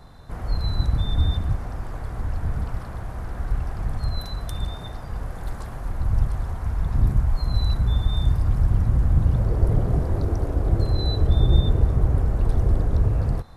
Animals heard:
Black-capped Chickadee